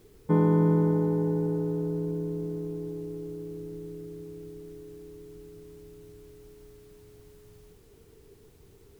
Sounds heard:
acoustic guitar, strum, guitar, plucked string instrument, musical instrument, music